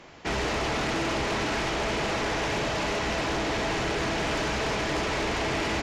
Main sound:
fan